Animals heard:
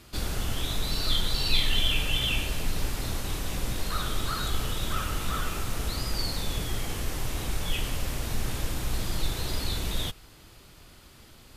American Crow, Eastern Wood pewee, Veery